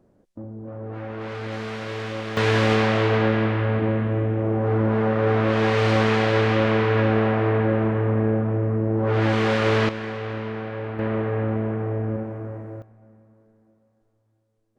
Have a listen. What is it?
analogue synth sweep A5
analogue-synth, sweep, sweeping, synthetisizer